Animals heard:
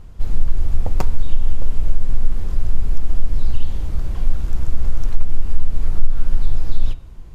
Ovenbird, Red-eyed Vireo